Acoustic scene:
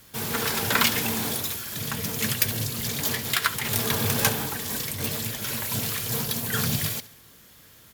kitchen